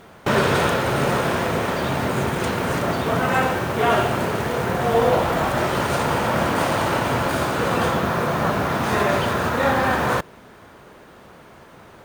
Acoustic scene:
residential area